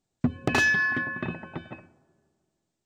Metal falling
Recorded with h5 and some metal tools i have, falling on solid wood. Then the sound has been slow down.
steel, dropping, falling, ring, metal, resonant, dark, impact, hitting, metalic, slow-down, hit, resonance